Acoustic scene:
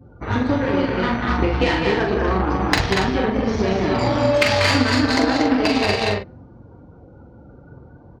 restaurant